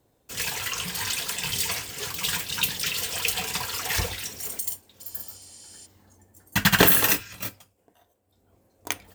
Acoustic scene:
kitchen